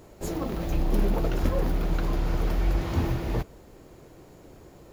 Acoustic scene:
bus